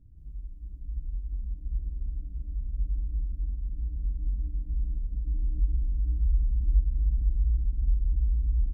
Deep Bass For A Depressing Video
This is a bass I have created out of my deep breath
bass, breath, deep, ambient, low, dark